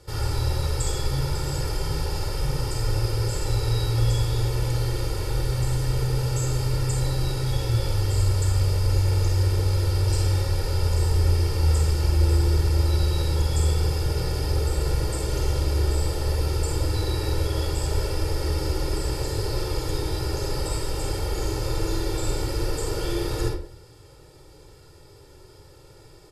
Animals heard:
Black-capped Chickadee, unidentified bird